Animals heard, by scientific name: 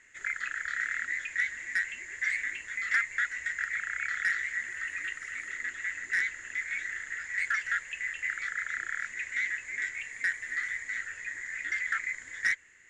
Boana bischoffi, Leptodactylus latrans, Sphaenorhynchus surdus